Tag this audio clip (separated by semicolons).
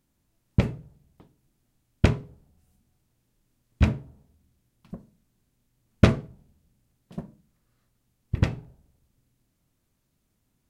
bathroom; bone; elbow; hand; hit; impact; knee; porcelain; sink; tile